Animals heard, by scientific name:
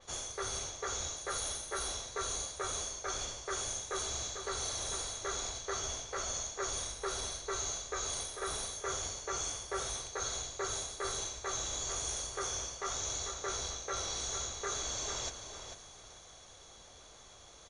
Boana faber